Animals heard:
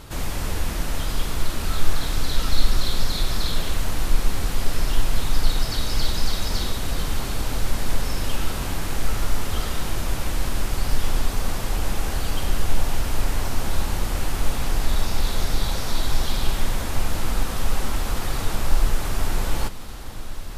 American Crow, Ovenbird, Red-eyed Vireo